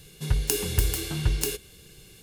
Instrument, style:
drum kit, jazz